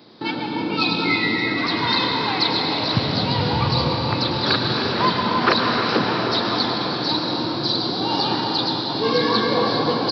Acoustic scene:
residential area